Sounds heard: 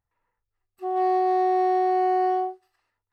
wind instrument and woodwind instrument, musical instrument, music